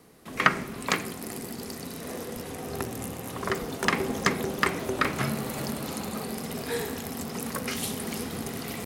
SonicSnap JPPT5 Water
Sounds recorded at Colégio João Paulo II school, Braga, Portugal.
water, Joao-Paulo-II, Portugal